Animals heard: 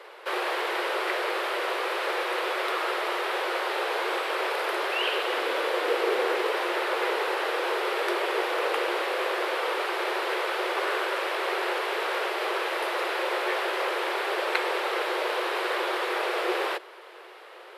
Great Crested Flycatcher